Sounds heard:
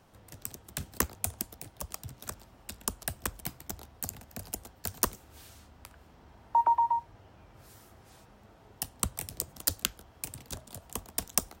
keyboard typing, phone ringing